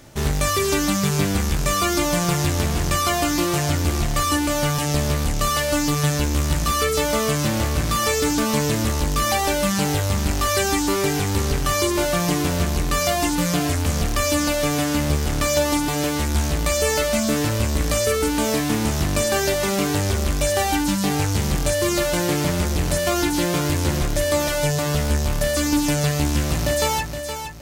Old Computer Music #55
synth with arpeggio notes. electronic music loop.
A32
arpeggio, electric, electronic, loop, music, retro, sound, synth, vintage